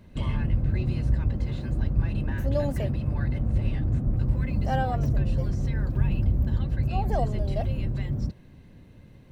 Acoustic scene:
car